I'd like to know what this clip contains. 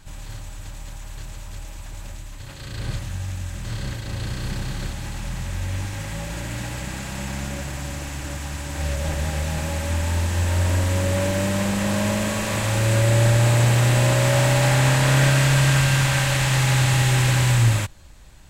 Reault 19 driving 2
Additon to the other recording, contains start / stop / idle and some more acceleration through gears and coast down to idle.
19, Renault, driving, hard, revs